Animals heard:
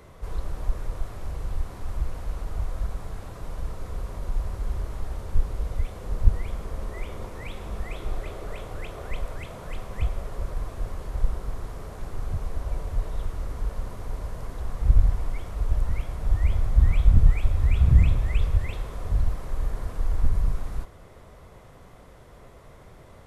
Northern Cardinal